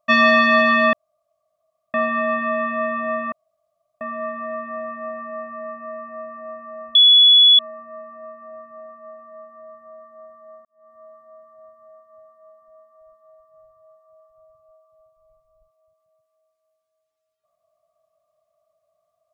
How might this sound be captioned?
Singing bowl struck hard with mallet.